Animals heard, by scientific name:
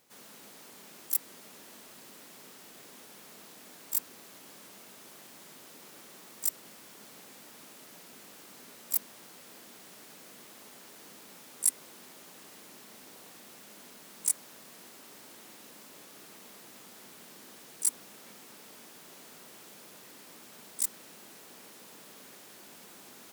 Pholidoptera griseoaptera